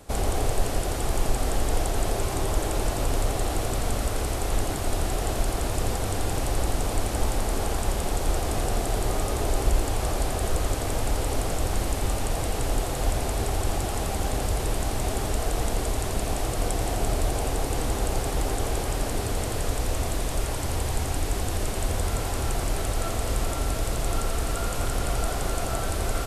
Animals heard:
Canada Goose